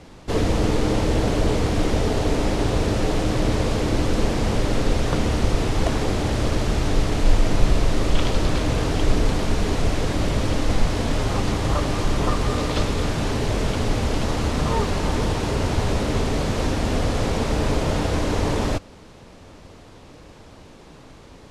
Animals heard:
Canada Goose